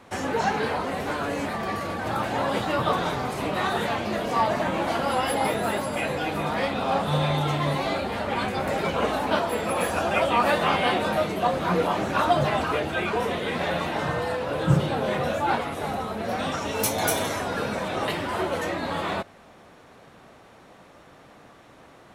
Ambiance - Restaurant, Chinese Wedding 2
Chinese wedding dinner at a restaurant.
Recorded on a Zoom H4n recorder.
ambiance, ambient, asian, chinese, dinner, field-recording, party, restaurant, wedding